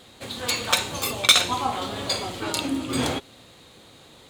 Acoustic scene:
restaurant